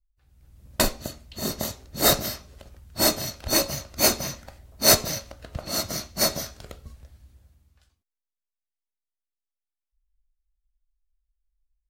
14 - Soap, empty, squeeze
Squeezing of empty soap. (more versions)